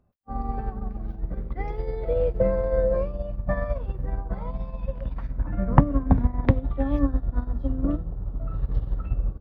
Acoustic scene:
car